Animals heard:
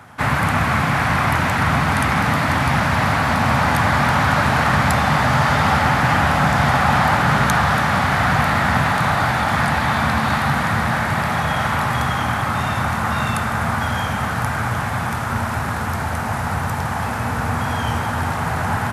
Blue Jay